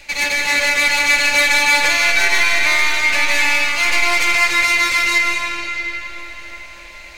I recorded this on Audacity, it's me playing my violin. Thought somebody might like it.